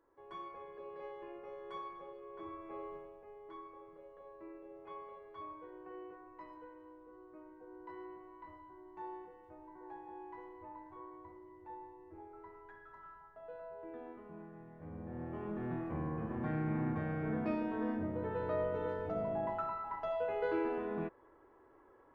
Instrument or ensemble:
solo piano